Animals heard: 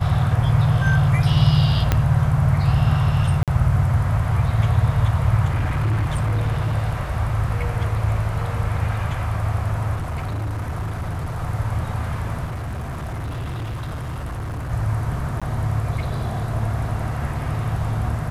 Common Grackle, Red-winged Blackbird, unidentified bird